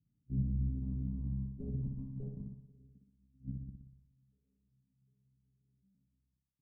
Broken Transmission Pads: C2 note, random gabbled modulated sounds using Absynth 5. Sampled into Ableton with a bit of effects, compression using PSP Compressor2 and PSP Warmer. Vocals sounds to try to make it sound like a garbled transmission or something alien. Crazy sounds is what I do.
ambient, artificial, atmosphere, cinematic, dark, drone, electronic, evolving, experimental, glitch, granular, horror, industrial, loop, pack, pads, samples, soundscape, space, synth, texture, vocal